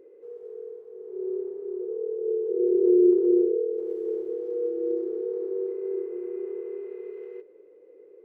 Just a creepy phone sound... as if you dialed a number and your brain was sucked into the phone world for a moment... then you woke up to line disconnect sound.
creepy, phone